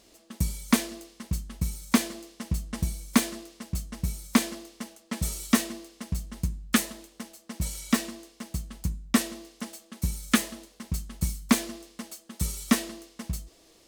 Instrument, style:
drum kit, funk